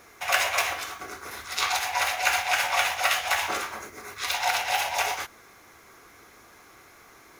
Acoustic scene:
restroom